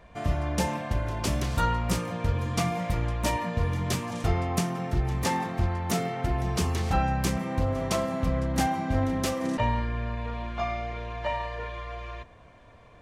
Xmas Jam 2
Just a quick holiday melody made by Music Maker Jam